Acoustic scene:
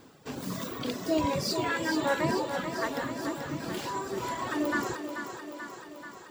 cafe